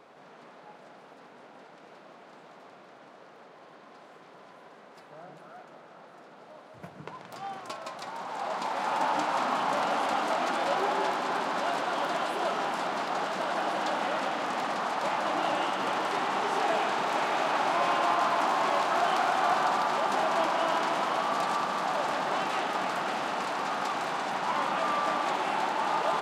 Diamond League Track and Field event. Usain Bolt wins the 200 meter race. Shanghai Stadium
200, applause, audience, Bolt, cheer, cheering, cheers, clapping, compete, competition, crowd, fast, field-recording, gold-medal, meter, Olympics, race, racing, run, running, Shanghai, speed, sport, sports, sprint, stadium, track, track-and-field, Usain, win